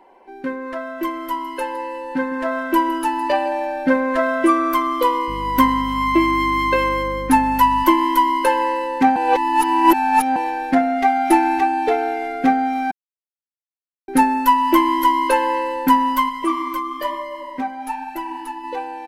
calm happy rpgTownBackground
Calm rpg town background music for a video game. 30 second theme that's looped three times.
background-music, calm, game, happy, loopable, music, rpg, town, video-game